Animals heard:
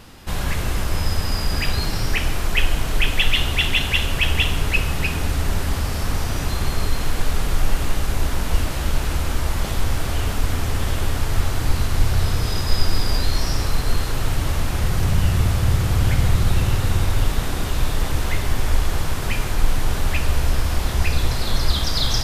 Black-throated Green Warbler, Ovenbird, Scarlet Tanager